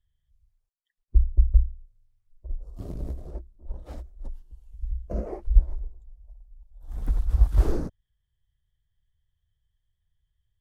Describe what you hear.
Microphone foley - bumps, thumbs, touching cables, unplugging XLR, windscreen
Foley sounds. Neumann TLM 103 microphone being adjusted, its cables bumped, tapping on the windscreen, removing the windscreen, tapping on the microphone, tapping on the pop filter, putting windscreen on, turning microphone, the XLR cable being unplugged and then plugged back in.
Good sounds for stand up comedy, concert scenes, karaoke, general microphone maintenance.